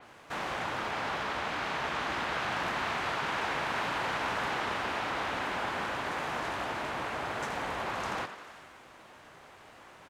windy pine forest (strong)
A windy day in a small pine forest where you hear the gales swaying the trees. Recorded with a Tascam DR100 MK3 with primo omni microphones.
field-recording, forest, gale, gust, omni, stereo, trees, wind, windy